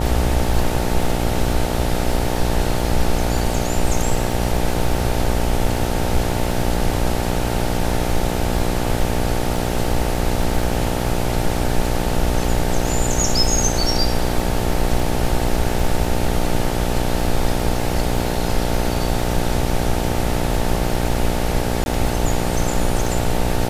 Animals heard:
Blackburnian Warbler, Brown Creeper